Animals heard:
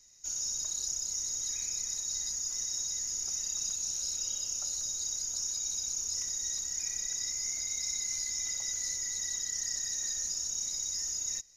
Black-faced Antthrush, Buff-breasted Wren, Goeldi's Antbird, Gray-fronted Dove, Rufous-fronted Antthrush, Yellow-margined Flycatcher, unidentified bird